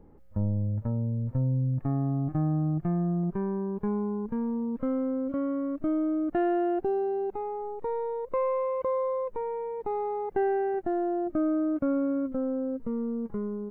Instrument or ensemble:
electric guitar